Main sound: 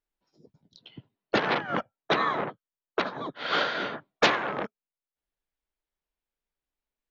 cough